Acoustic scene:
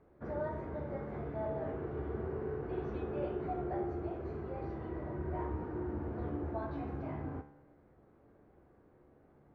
subway